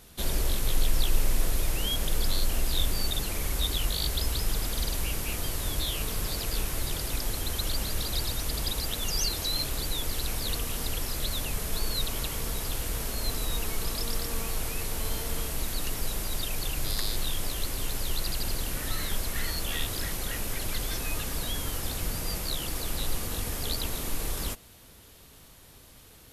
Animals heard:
Erckel's Francolin, Eurasian Skylark, Hawaii Amakihi